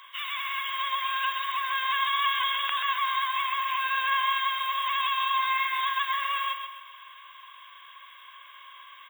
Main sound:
mosquito